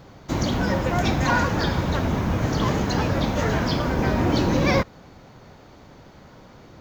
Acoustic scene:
park